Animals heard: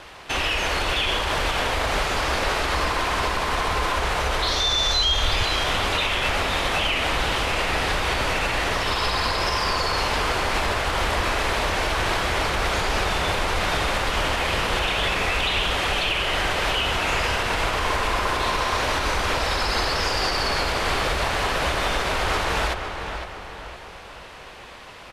Hermit Warbler, Orange-crowned Warbler, Western Tanager